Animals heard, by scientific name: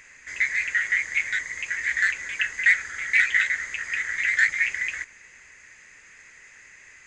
Boana bischoffi, Sphaenorhynchus surdus